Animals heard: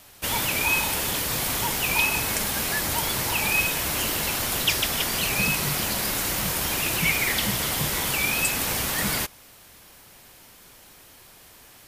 Blue-naped Mousebird